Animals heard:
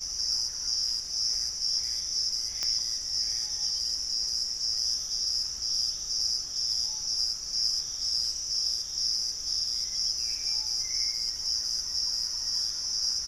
Black-faced Antthrush, Gray Antbird, Hauxwell's Thrush, Piratic Flycatcher, Screaming Piha, Thrush-like Wren, Wing-barred Piprites, unidentified bird